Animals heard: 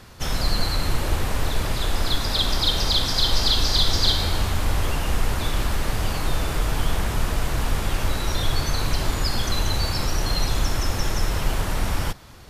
Black-throated Green Warbler, Eastern Wood pewee, Ovenbird, Winter Wren